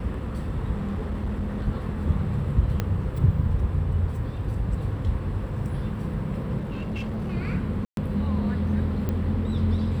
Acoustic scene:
residential area